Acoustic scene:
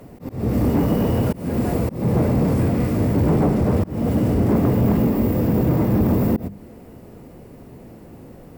subway